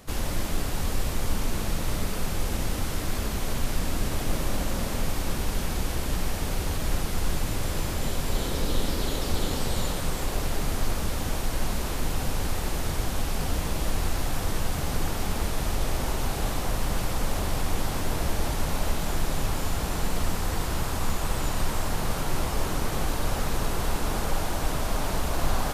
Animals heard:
Blackburnian Warbler, Golden-crowned Kinglet, Ovenbird